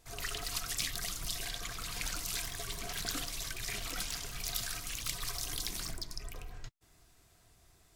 wash hands razor
hands, razor, wash